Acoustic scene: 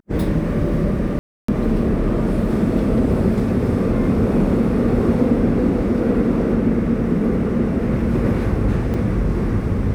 subway